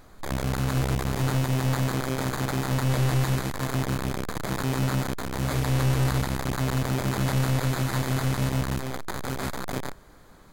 This is just noise with "Bitcrusher" and some EQ on it... Sounds like a pair of broken speakers. Like when there was too much base for the speakers to handle, and this is how they sound afterwards...
automation, command, computer, droid, electrical, interface, robotic